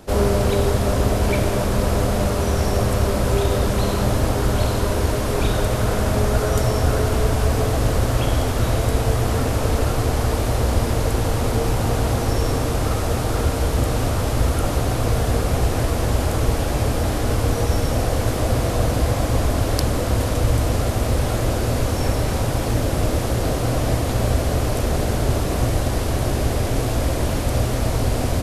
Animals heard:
American Robin, unidentified bird